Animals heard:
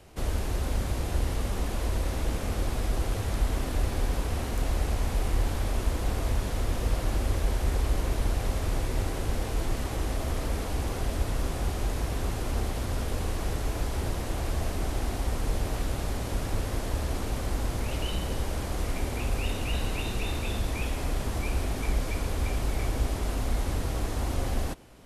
Great Crested Flycatcher